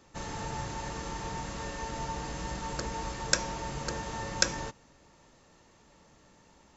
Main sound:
valve